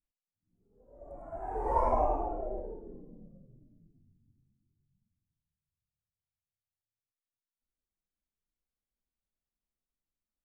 A spaceship flyby. A little doppler shift in there. A little reminiscent of a tie fighter. A bit of low end rumble on the pass.